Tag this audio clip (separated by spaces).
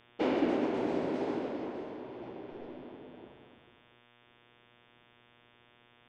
hit percussive field-recording drum percussion metal metallic staub industrial